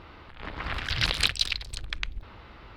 rubber anti stress ball being squished
recorded with Rode NT1a and Sound Devices MixPre6
blood, bones, brain, flesh, foley, goo, gore, gross, horror, horror-effects, mush, slime, splat, squelch, squish, wet, zombie